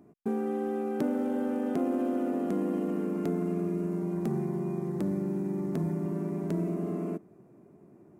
IDM synth, delicate Boards of Canada-like synth.
boards, synth, idm